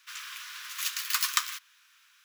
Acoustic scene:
kitchen